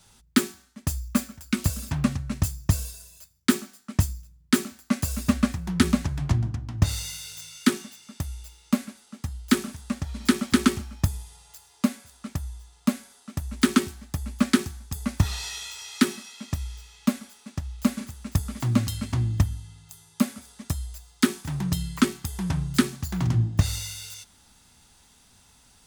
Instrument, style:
drum kit, funk